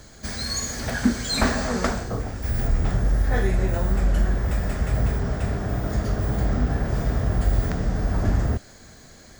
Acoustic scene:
bus